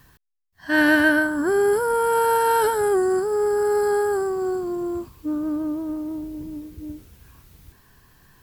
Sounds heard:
female singing, human voice, singing